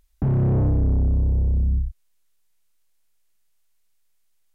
made with vital synth
808, bass, beat, drum, hard, kick